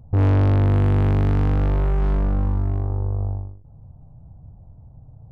semiq bass hit
dnb, effect, dub, loop, dubstep, wobble